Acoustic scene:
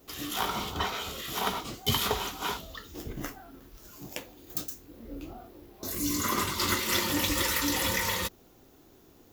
kitchen